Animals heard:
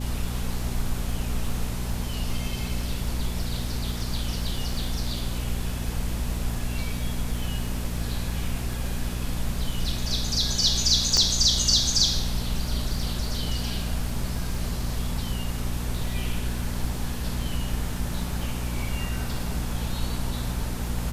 Blue Jay, Hermit Thrush, Ovenbird, Red-eyed Vireo, Wood Thrush